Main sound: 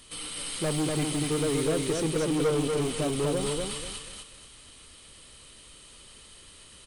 speech